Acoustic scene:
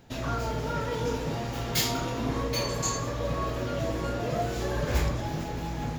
cafe